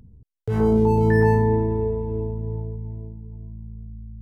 Computer Chimes - Program Start
Please enjoy in your own projects! Made in Reason 8.
program, pc, boot, application, load, windows, mac, chime, startup, interface, computer, start, initiate, game